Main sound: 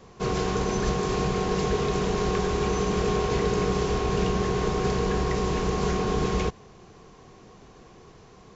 pump